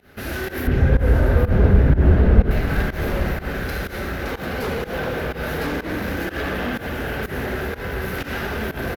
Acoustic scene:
subway station